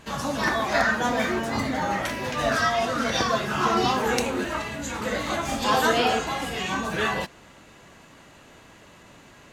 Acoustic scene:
restaurant